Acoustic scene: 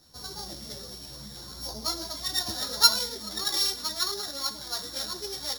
crowded indoor